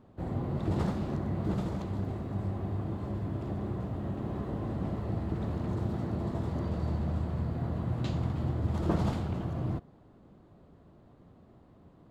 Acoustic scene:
bus